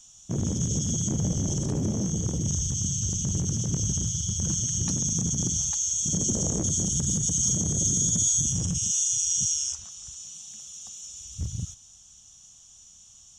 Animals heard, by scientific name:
Cicada barbara